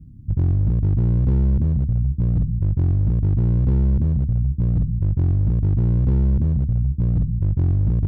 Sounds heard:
bass guitar, guitar, plucked string instrument, musical instrument, music